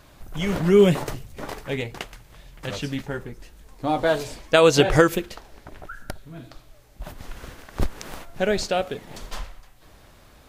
Icy Water - Cracking and Break through
This is a clip of me walking outside on a layer of ice. Underneath is water. When I step it sounds as if the ice will give, towards.
1:10 it makes crack and splash sounds/
1:50 I actually break through the ice and splash into some water.